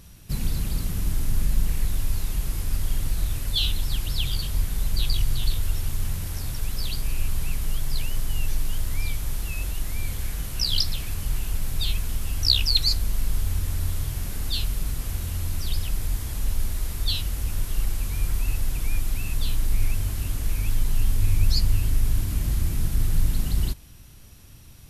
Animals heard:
Eurasian Skylark, Hawaii Amakihi, Red-billed Leiothrix